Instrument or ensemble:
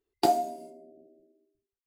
kalimba